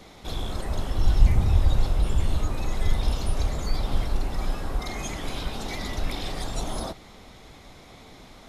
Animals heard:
unidentified bird